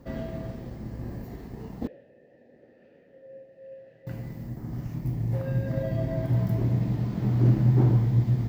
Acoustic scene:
elevator